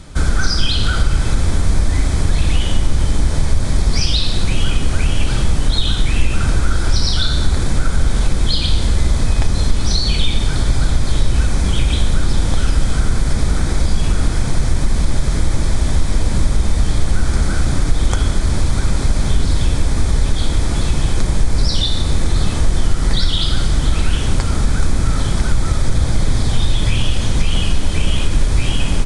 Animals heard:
American Crow, Great Crested Flycatcher, Hermit Thrush, Ovenbird, Red-eyed Vireo